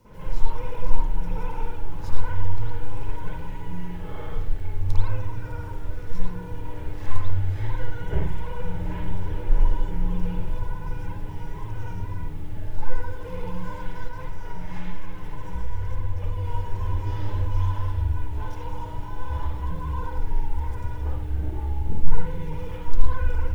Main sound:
mosquito